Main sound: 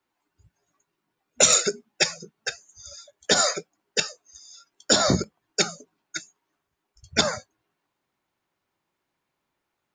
cough